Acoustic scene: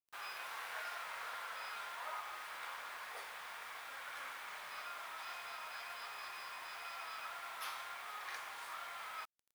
cafe